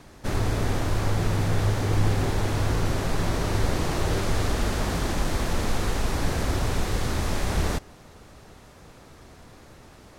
This is a recording of a strong wind from my backyard in Long Island. I used a dead cat wind shield which did the trick for most of it, and an Edirol R-09HR. I normalized it, removed my start/stop movements, then looped it seamlessly.